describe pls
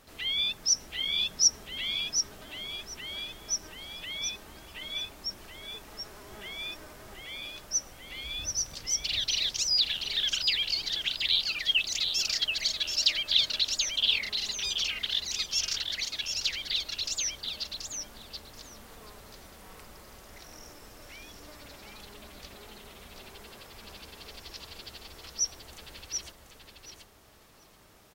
high-pitched, very varied call of a bird. It was perched and very visible, sorry I can't say his name. Recorded in the scrub that surrounds a shallow pond in Doñana Natl Park, south Spain. Sennheiser ME62(K6)>iRiver H120 /canto de un pajaro del que no se el nombre. Matorrales alrededores de una laguna, Doñana
birds, donana, field-recording, nature, spring, tweet